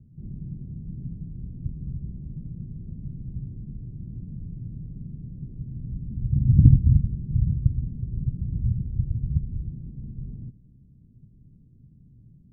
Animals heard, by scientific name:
Eumodicogryllus bordigalensis